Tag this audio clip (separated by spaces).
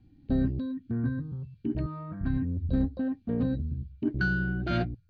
fender funk jazz rhodes